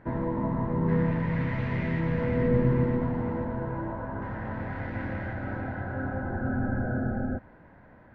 Layered pads for your sampler.Ambient, lounge, downbeat, electronica, chillout.Tempo aprox :90 bpm
ambient, chillout, downbeat, electronica, layered, lounge, pad, sampler, synth, texture